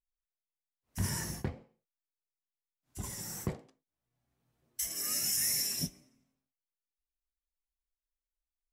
Sounds of a height adjustable chair Recorded and edited in Protools + Roland Quad Capture + AKG CK93 mic.
00:00- Original sounds
00:19- Same sounds but expanded with elastic audio (protools)